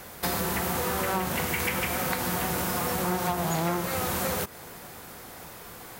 20070918.late.summer.03
a single bird species and flies. In scrub near Doñana, S Spain
ambiance, nature, birds